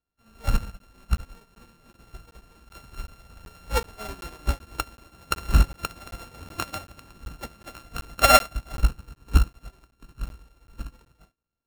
A minidisc recording of people playing boules. You can hear voices and the sound of the balls being kicked together. I recorded this in Collobrieres, France.
ambience, field-recording, france, game, noise, voice